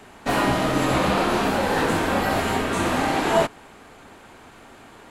Tokyo - arcade center floor 1 CsG
ambience, arcade, japan, sega, tokyo